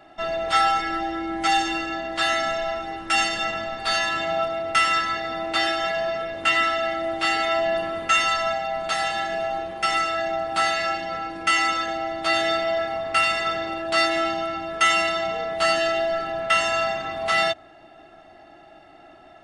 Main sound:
bell